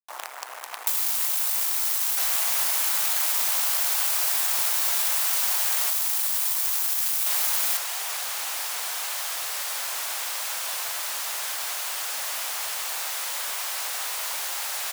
Traffic noise at main street in Berlin
Afternoon recording at a main street in Berlin.
My position was near a traffic light. So you can hear the stop and go.
90° angle to the street.
Recorder: Tascam DR-100 MkII
Location: Berlin, Charlottenburg, Main Street
Time: 05.06.2014 ~16:00
Weather: good weather
Mic: internal unidirectional
traffic, berlin, city, urban, light, cars, street, afternoon, noise, people, main, charlottenburg